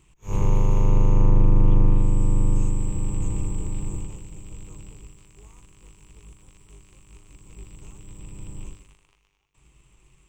some "natural" and due to hardware used radio interferences